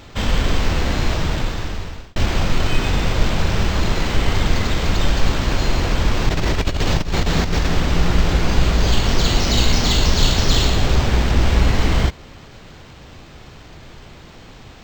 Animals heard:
Black-capped Chickadee, Ovenbird, Pine Warbler, Red-breasted Nuthatch